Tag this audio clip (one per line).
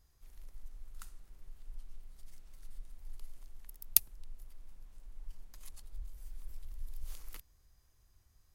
ambience
branch
crack
crackle
crunch
field-recording
Nature
snap
snapping
tree
trees
twig
twigs